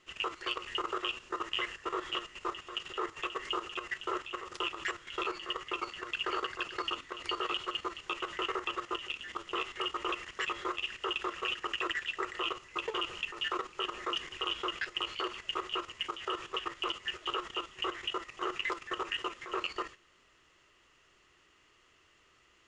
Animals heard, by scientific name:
Boana bischoffi, Boana faber, Dendropsophus minutus, Sphaenorhynchus surdus